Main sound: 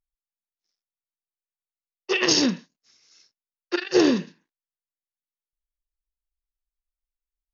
throat clearing